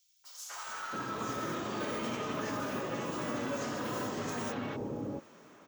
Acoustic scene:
cafe